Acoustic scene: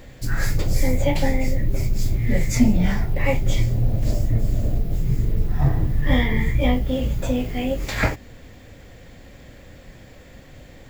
elevator